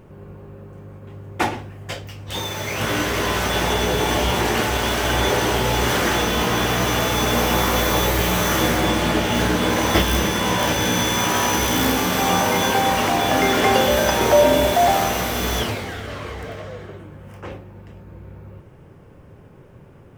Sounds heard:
microwave, phone ringing, vacuum cleaner